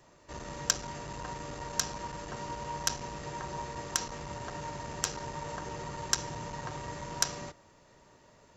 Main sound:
valve